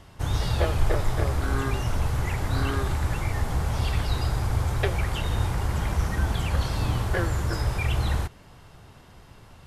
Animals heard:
Gray Catbird